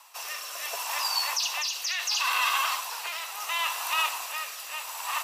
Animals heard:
Silvery-cheeked Hornbill